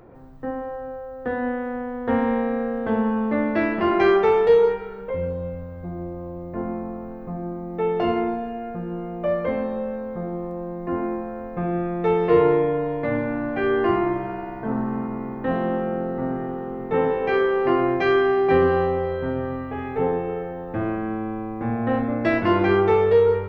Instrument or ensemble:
solo piano